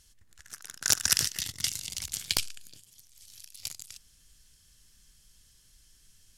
Cracking Eggshell, stereo only left channel, sounds like breaking bones.
horror, field-recording, Cracking-Eggshell, horror-fx, effects